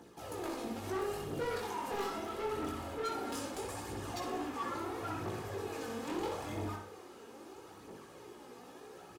side street small residential city square calm people activity motorcycle pass cars auto fast gritty pull ups and back up good detail +gate close left start Cusco, Peru, South America